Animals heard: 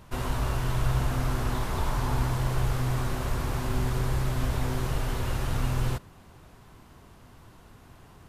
Tufted Titmouse